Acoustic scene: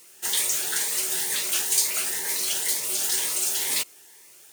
restroom